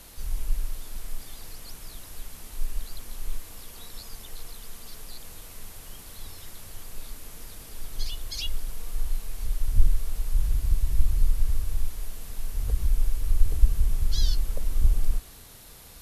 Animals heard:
Eurasian Skylark, Hawaii Amakihi, House Finch